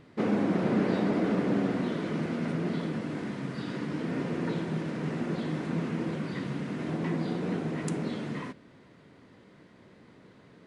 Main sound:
wind